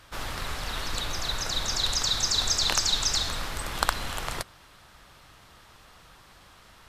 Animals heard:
Ovenbird, Red-eyed Vireo